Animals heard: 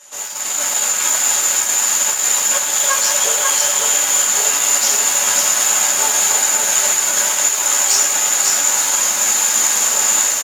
Rufous-capped Warbler